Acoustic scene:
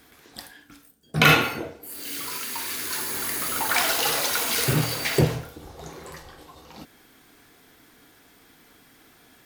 restroom